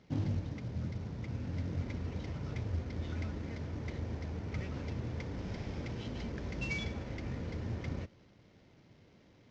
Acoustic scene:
car